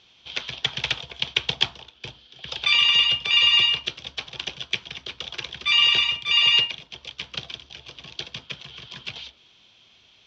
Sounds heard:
keyboard typing, phone ringing